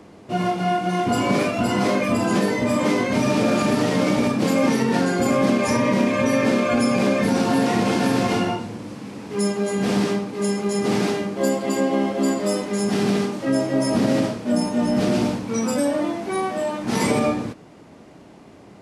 Carousel / Merry-Go-Round, Brighton Beach, UK
Recorded on a Zoom H2 while taking a walk along the prom in Brighton.
amusement, automaton, Brighton, carnival, carousel, fair, fairground, fun, hurdy-gurdy, merry-go-round, organ